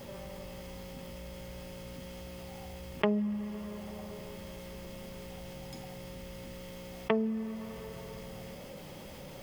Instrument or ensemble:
electric guitar